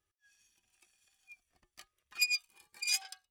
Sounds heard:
squeak